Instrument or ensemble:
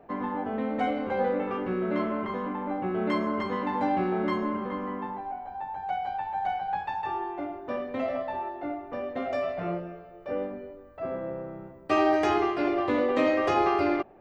solo piano